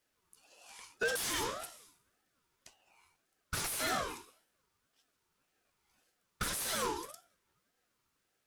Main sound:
sneeze